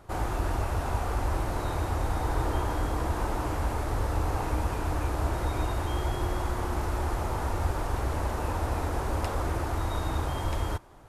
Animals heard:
Black-capped Chickadee